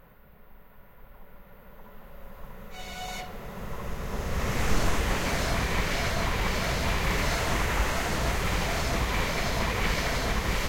Sapsan high-speed train Moscow to Saint-Petersburg passing small train station, Moscow area OMNI mics
High-speed train named "Sapsan" that rides a route between Moscow & Saint-Petersburg passes small train station.
rail-road, high-speed, train, Moscow, express-train, doppler, Saint-Petersburg, by, Russia, Sapsan, rail, passenger-train, passing, pass